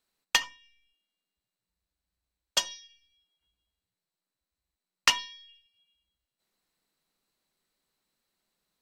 Machete vs frying pan 3
machete frying pan hit collision fight